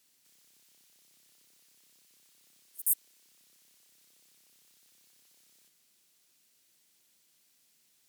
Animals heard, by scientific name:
Synephippius obvius